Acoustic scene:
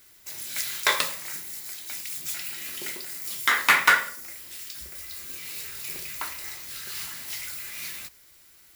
restroom